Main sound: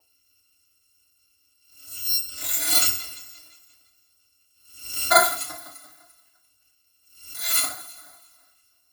sneeze